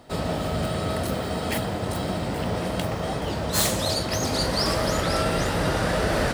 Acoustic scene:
residential area